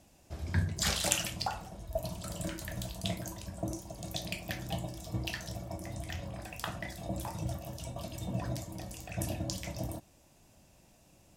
Shower turning on and off with drain noise
Shower turning on, running, then turning off
bathroom, drain, drip, running-water, shower, water